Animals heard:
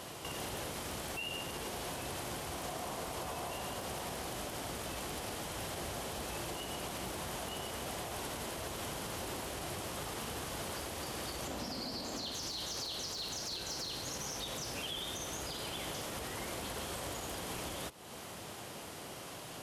Ovenbird